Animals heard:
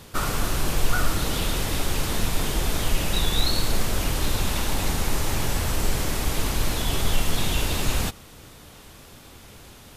American Crow, Black-and-white Warbler, Eastern Wood pewee, Veery